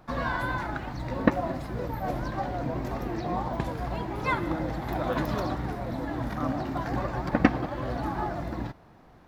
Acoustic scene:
park